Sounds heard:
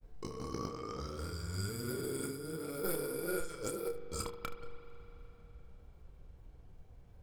burping and eructation